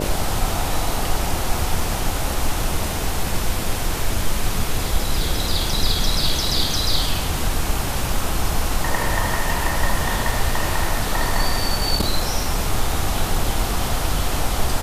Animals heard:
Black-throated Green Warbler, Ovenbird, Yellow-bellied Sapsucker